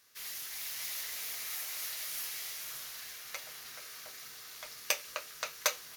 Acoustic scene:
kitchen